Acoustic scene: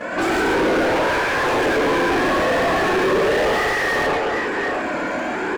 subway